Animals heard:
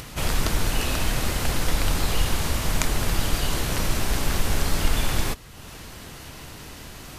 Red-eyed Vireo